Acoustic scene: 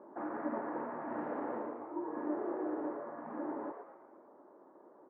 restroom